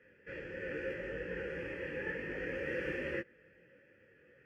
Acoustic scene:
residential area